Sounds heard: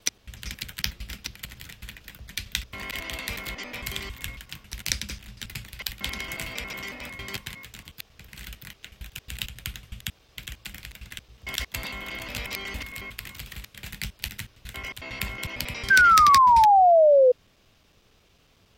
keyboard typing, phone ringing